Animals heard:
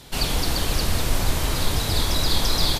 Ovenbird